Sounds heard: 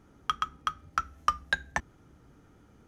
marimba and xylophone, mallet percussion, percussion, musical instrument, music